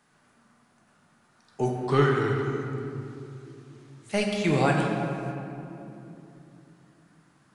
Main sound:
speech